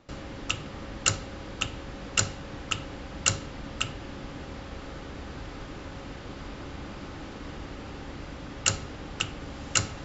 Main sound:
valve